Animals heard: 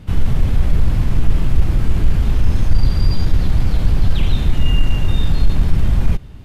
Black-throated Green Warbler, Blue-headed Vireo, Hermit Thrush, Ovenbird